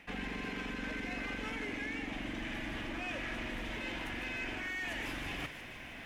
161125-002americanfootball-mono-mxl4000
American football in Lexington, Kentucky.
school, crowd, football, high